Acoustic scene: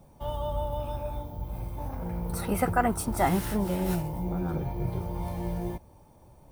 car